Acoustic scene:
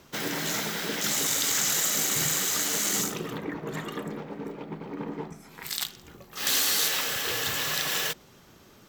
restroom